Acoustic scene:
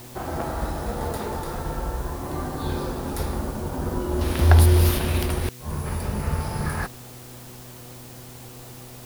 elevator